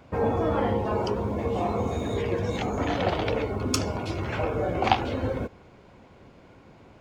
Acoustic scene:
cafe